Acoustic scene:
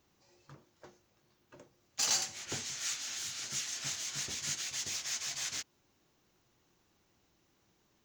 kitchen